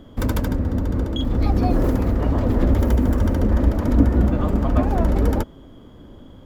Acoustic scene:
bus